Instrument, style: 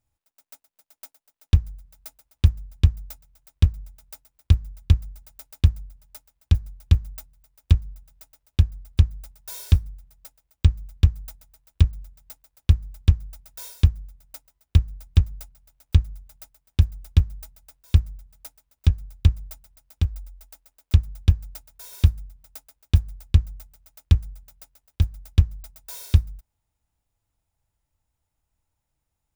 drum kit, funk